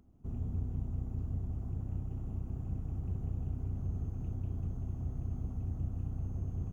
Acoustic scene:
bus